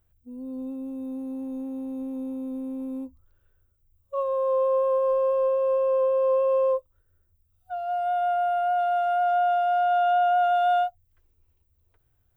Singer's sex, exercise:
female, long tones